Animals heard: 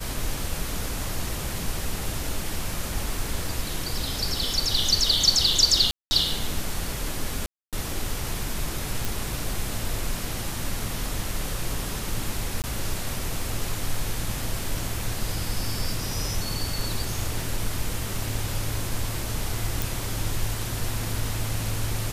Black-throated Green Warbler, Ovenbird